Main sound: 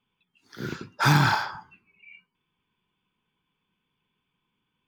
sigh